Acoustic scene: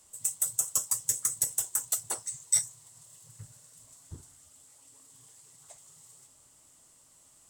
kitchen